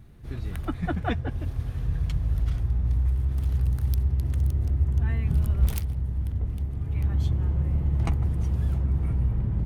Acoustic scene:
car